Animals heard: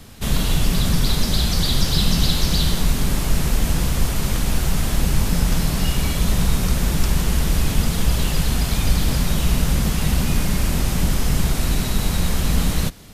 Hermit Thrush, Ovenbird, Red-eyed Vireo, Winter Wren